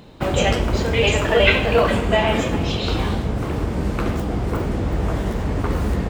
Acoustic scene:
subway station